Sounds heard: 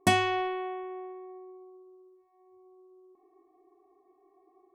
acoustic guitar, guitar, plucked string instrument, musical instrument, music